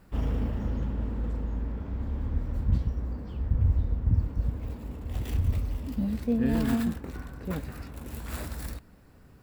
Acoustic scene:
residential area